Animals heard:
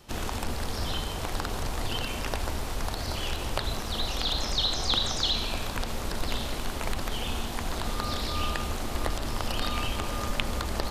Ovenbird, Red-eyed Vireo